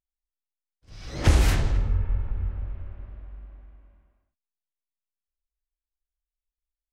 Riser Hit sfx 040
Riser Hit effect,is perfect for cinematic uses,video games.
Effects recorded from the field.
Recording gear-Zoom h6 and Microphone - RØDE NTG5
REAPER DAW - audio processing
sweep, deep, riser, logo, bass, game, indent, epic, cinematic, hit, stinger, effect, industrial, thud, explosion, implosion, movement, sub, reveal, video, tension, metal, trailer, impact, boom, sound, transition, whoosh, gameplay